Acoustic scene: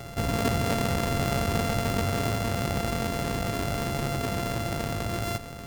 bus